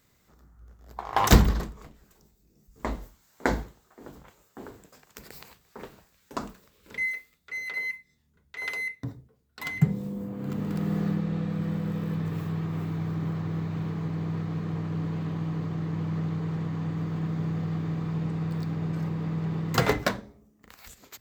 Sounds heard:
footsteps, microwave, wardrobe drawer open close